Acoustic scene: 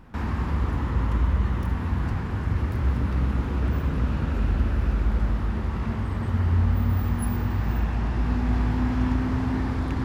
street